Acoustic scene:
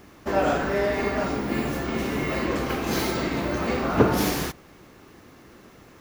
cafe